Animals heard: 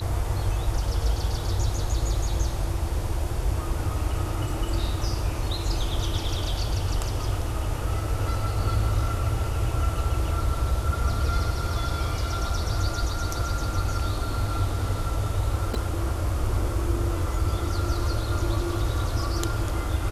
American Goldfinch, Canada Goose, Song Sparrow, Swamp Sparrow